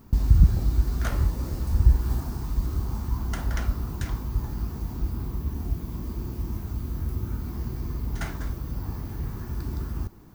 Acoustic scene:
residential area